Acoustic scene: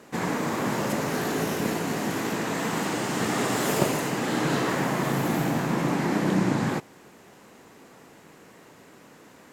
street